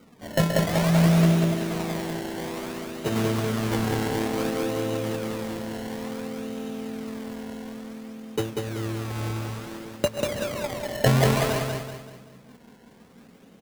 Ambient electronic loop 001
Syths:Ableton live,Massive,Kontakt.